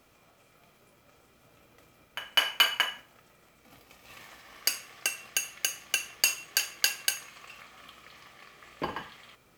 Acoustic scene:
kitchen